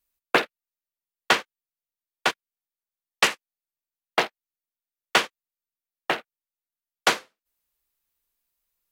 Electronic clap loop at 125 beats per minute. Each clap in the patterns is slightly different.
loop, clap, electronic